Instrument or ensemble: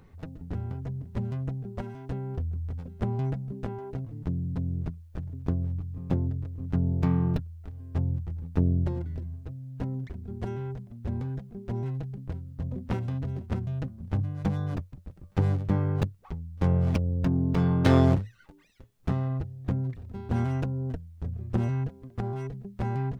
acoustic guitar